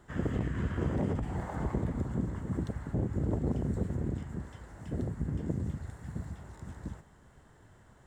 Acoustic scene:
street